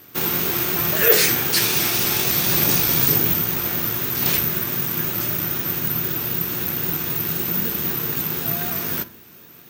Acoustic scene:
subway